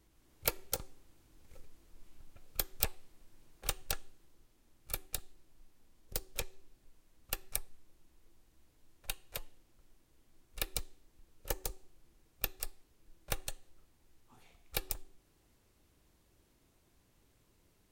push button 03
Pushing on and off a larger button in a metal housing that resonates just a bit. Recorded with AT4021s into a Modified Marantz PMD661.